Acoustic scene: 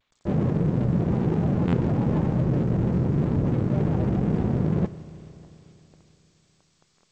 subway